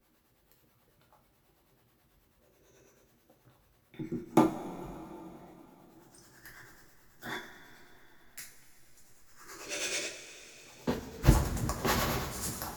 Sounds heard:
light switch